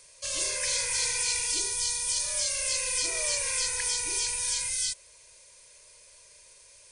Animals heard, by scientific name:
Leptodactylus labyrinthicus, Leptodactylus podicipinus, Physalaemus albonotatus